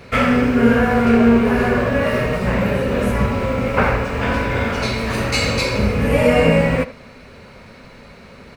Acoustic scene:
cafe